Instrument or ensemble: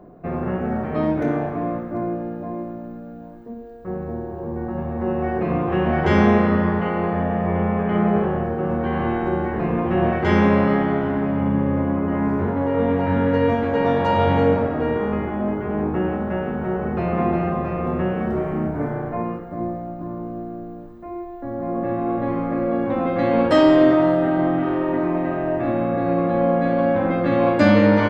solo piano